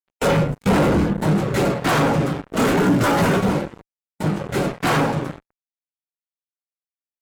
Metallinen kodinkone pyörii alas rappuja, metalli kolisee ja rämisee.
Paikka/Place: Suomi / Finland / Vihti
Aika/Date: 24.09.1993